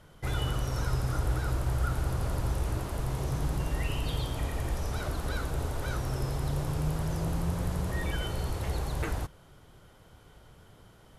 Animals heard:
American Crow, Wood Thrush